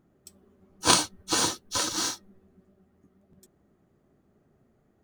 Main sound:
sniff